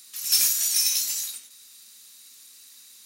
Digging Coins #3
metallic, metal, pieces, coins, glass, broken, agaxly